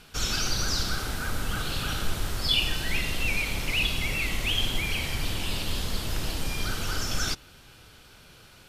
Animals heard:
American Crow, Chestnut-sided Warbler, Ovenbird, Red-eyed Vireo, Rose-breasted Grosbeak